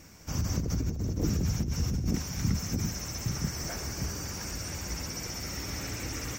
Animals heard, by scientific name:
Graptopsaltria nigrofuscata